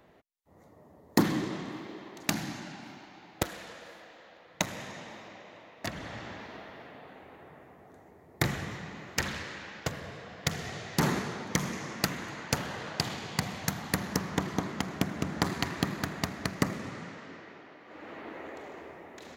steps in corridor
I recorded this in a racket ball room/court for the cool echoing effects. You can use this for any creative thing!!
dreamlike, echo, unearthly